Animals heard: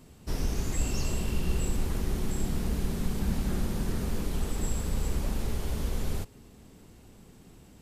Golden-crowned Kinglet, Northern Parula, Red-winged Blackbird